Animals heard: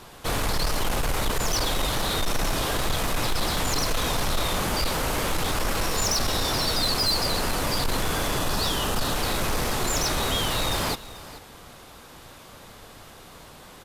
Dusky Flycatcher, Green-tailed Towhee, Mountain Chickadee, Red-breasted Nuthatch, Yellow-rumped Warbler